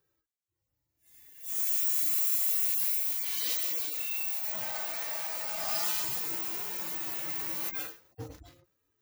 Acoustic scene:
restroom